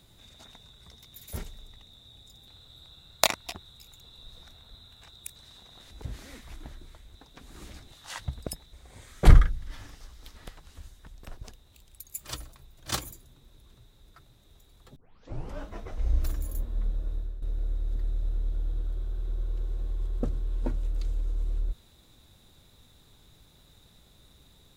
recording of getting into a car and driving away at night
driving, keys, engine, car, car-door, crickets, auto, night, slam, accelerate